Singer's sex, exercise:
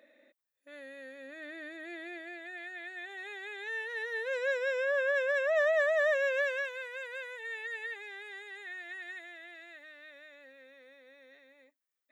female, scales